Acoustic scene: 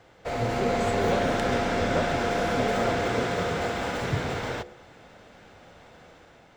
subway